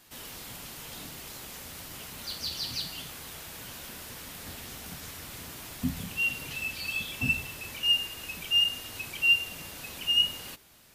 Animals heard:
African Pied Wagtail, White-browed Robin-Chat